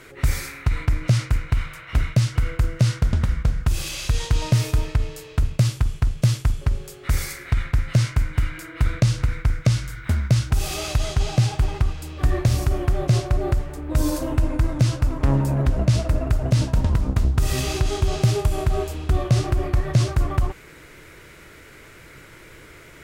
Music for dark moments
Music I made in GarageBand for a thing called Victors Crypt!
This piece of music can be used as an intro, outro or whenever you wanna enhance something dark and eerie.
I believe it would fit anything creepy, scary, haunted. fantasy, horror, terrifying, dystopia or whatever comes to mind.
Cinematic, Eerie, Fantasy, Frightening, Ghost, Haunted, Scared, Scary, Sci-Fi, Sinister, Spooky, Zombie